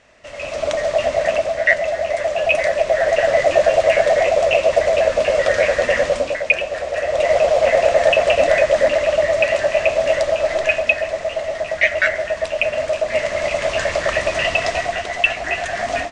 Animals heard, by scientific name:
Boana bischoffi, Leptodactylus latrans, Rhinella icterica, Sphaenorhynchus surdus